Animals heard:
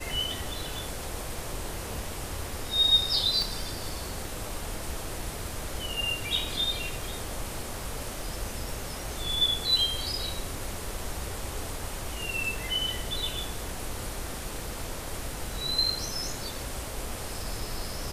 Hermit Thrush, Hermit Warbler, Orange-crowned Warbler